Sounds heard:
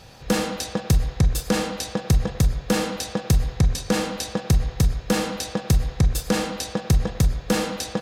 drum, drum kit, percussion, musical instrument, music